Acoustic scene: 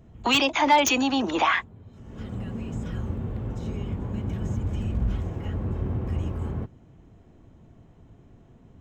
car